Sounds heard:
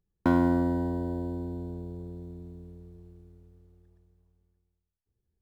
acoustic guitar, guitar, plucked string instrument, musical instrument, music